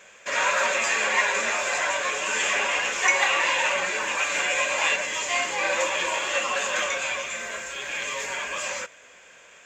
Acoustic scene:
crowded indoor